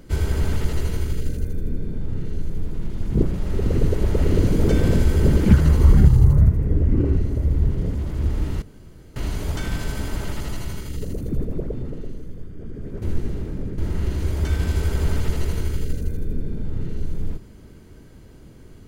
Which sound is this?
a sound from underwater depths? a submarine? a metallic object hitting a sea-rock? this is an excerpt from experiment in modeling underwater sound environment and underwater listening experience. no recordings were used here. main sound generators for the underwater effect were frequency-modulated sinewaves with carefully tuned amplitude envelopes. these went through a fluctuating reverb effect and a custom-designed FFT-based filter. the repetitive metallic sound on top is basically whitenoise through a bank of bandpass filters, with some varying feedback leakage, delay and some other tweakings.
artificial-space, competition, effect, sound-design, synthesis, water